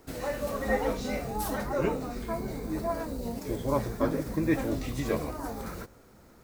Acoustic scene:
crowded indoor